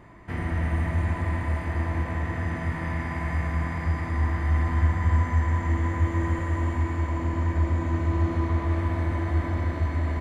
Ambient, Drone, Level 2
Level sound, ambient.
ambiance, ambient, anxious, background, background-sound, creepy, disgusting, drone, dying, evolving, experimental, fear, Gothic, haunted, horror, level, light, location, nature, pad, scary, sinister, soundscape, stalker